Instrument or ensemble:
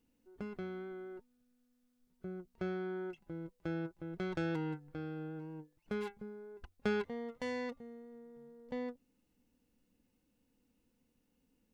acoustic guitar